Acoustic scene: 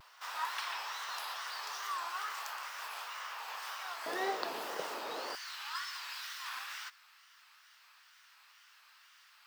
residential area